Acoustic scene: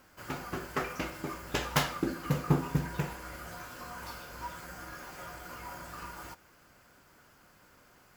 restroom